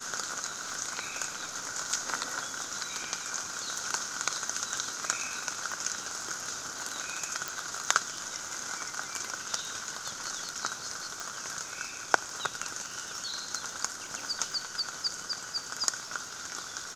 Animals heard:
Apapane